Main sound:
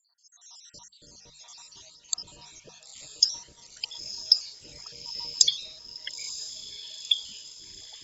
valve